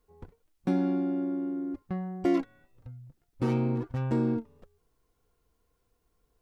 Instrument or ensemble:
acoustic guitar